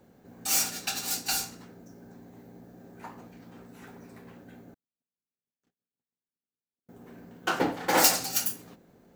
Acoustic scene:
kitchen